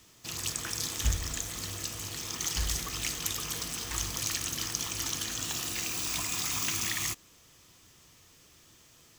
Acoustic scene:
restroom